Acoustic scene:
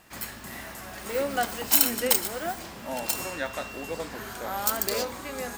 restaurant